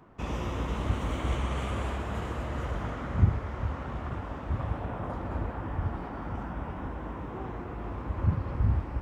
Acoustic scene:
residential area